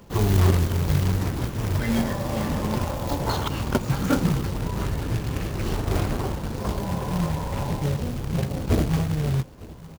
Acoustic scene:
elevator